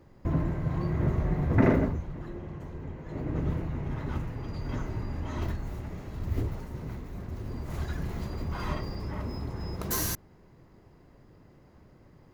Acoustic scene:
bus